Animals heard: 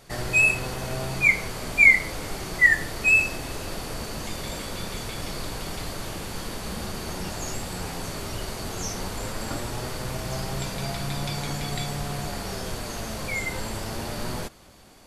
Yellow-backed Oriole